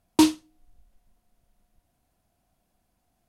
a few kicks and snares synthesized a long time ago on a novation xiosynth 25, could be useful for sound-design and sample layering, they have an analog drum machine feel to it